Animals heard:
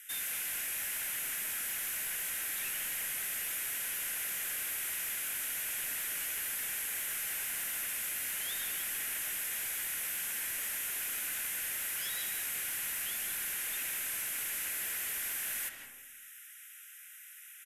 Eurasian Skylark, Hawaii Amakihi